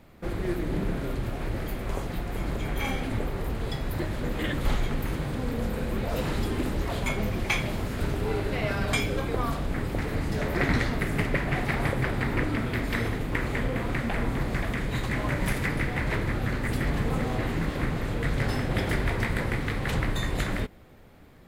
Airport Café
A Cafe in the main building of Berlin Schoenefeld airport. Not very "airportish", but still some nice ambient sound. Soundman OKM II microphones and Sharp Minidisk MD-DR 470H.